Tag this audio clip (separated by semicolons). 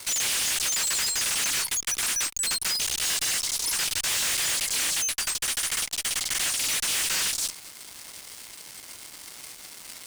alien; annoying; computer; damage; data; digital; error; experimental; file; futuristic; glitch; laboratory; noise; noise-channel; noise-modulation; processed; random; sci-fi; sound-design